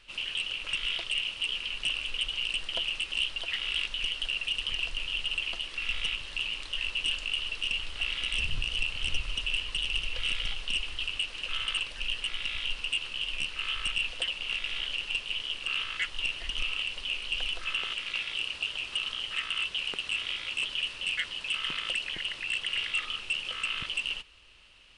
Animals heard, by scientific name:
Boana bischoffi, Scinax perereca, Sphaenorhynchus surdus